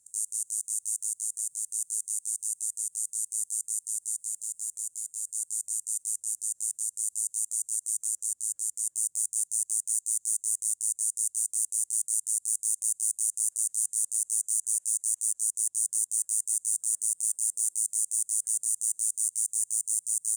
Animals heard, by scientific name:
Diceroprocta texana